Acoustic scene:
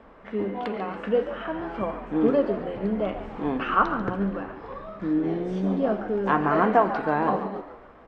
crowded indoor